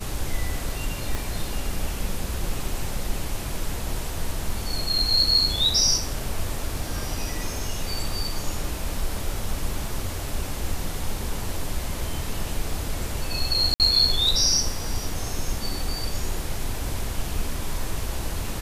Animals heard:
Black-throated Green Warbler, Hermit Thrush